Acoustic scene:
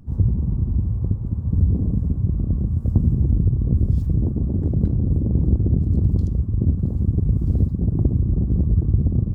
car